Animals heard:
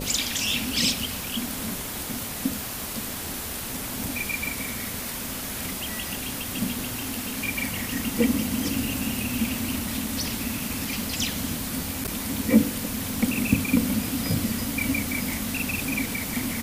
Black-throated Barbet